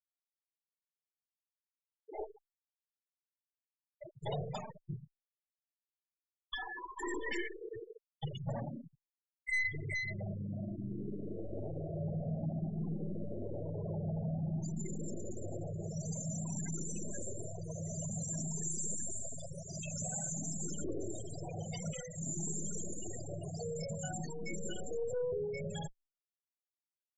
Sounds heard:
cutlery dishes, microwave, phone ringing, running water